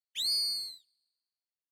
Moon Fauna - 119
Some synthetic animal vocalizations for you. Hop on your pitch bend wheel and make them even stranger. Distort them and freak out your neighbors.
alien, animal, creature, fauna, sci-fi, sfx, sound-effect, synthetic, vocalization